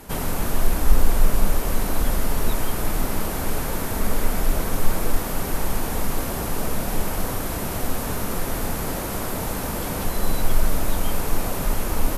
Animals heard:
White-crowned Sparrow